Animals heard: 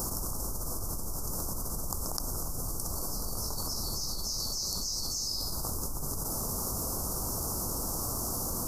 Ovenbird